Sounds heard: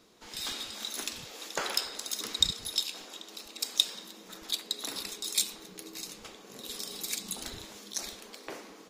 footsteps, keychain